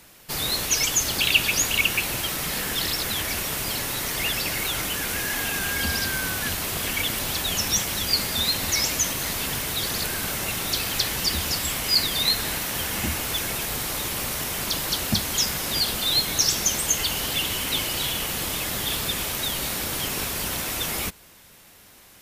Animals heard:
Amethyst Sunbird